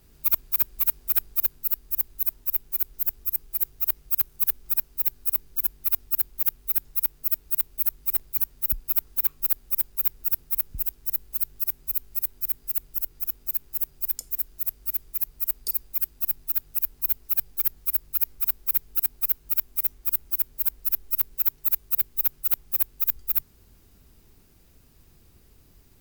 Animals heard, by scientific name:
Platycleis intermedia